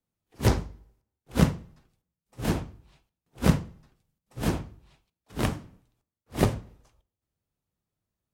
WHOOSH (multiple)
Need an airy, whoosh-y sound? No? Well, here these are, anyway.